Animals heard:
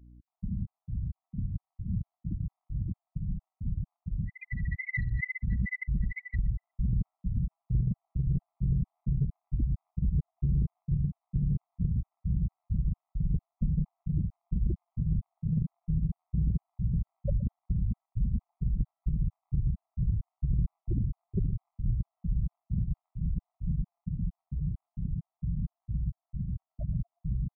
unidentified bird